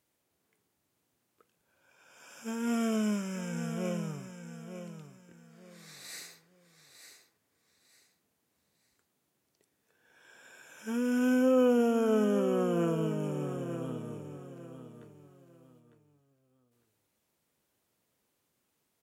Male yawning using a Zoom H6 with an XY mic and a foam screen and tripod in a controlled bedroom with tiled floors. Recorded standing in front of the recorder. Recorded for a school project for a SFX library.